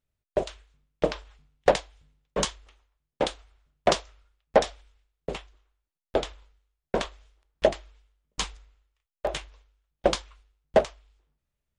footsteps (Streety NR)
A cleaned version of Streety's Footstep file.I did not use the normal NR application (since that sometimes leaves a nasty phasing sound). I wanted to leave the footsteps as clean as possible, so I first put it through a NOISE GATE. Since the gate left a little hummy tail on the end of each step - I just selected the last part of each step and applied an aggressive -46db notch with a Paragraphic EQ between 125Hz and 250Hz. I wouldn't want to use that on the whole sound... just on the last bit of each one.I think it took care of most of it.SoundForge8
environmental-sounds-research, hard-surface